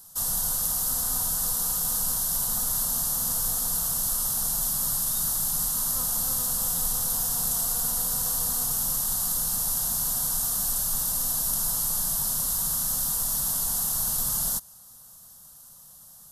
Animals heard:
Hawaii Amakihi